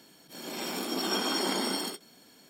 This is the sound of a brick being dragged across a concrete floor. Some suggestions for alternate uses could be a for a large stone door or other such thing.